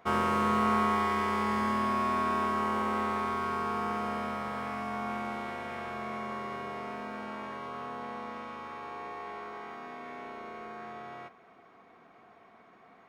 Slow Aalto3
This pack comprises a series of sounds I programmed in the Aalto software synthesizer designed by Randy Jones of Madrona Labs. All the sounds are from the same patch but each have varying degrees of processing and time-stretching. The Slow Aalto sound (with no numeric suffix) is the closest to the unprocessed patch, which very roughly emulated a prepared piano.
Aalto, prepared-piano, processed, time-stretched, Madrona-Labs, soft-synth, electronic